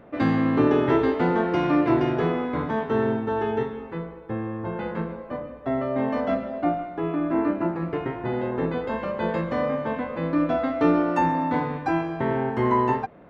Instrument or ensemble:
solo piano